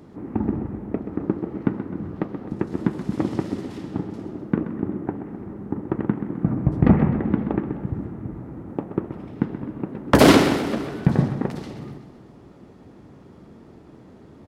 Fireworks without or with not so much peaks.